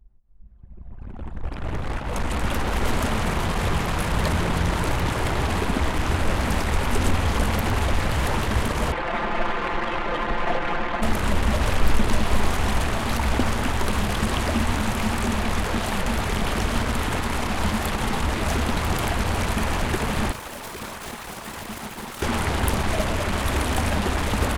0285 Cheonggye stream 3
Water from Cheonggyecheon stream.
20120608